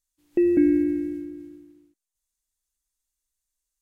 Alert indicating a programme could not be carried out.
alert, interface, tone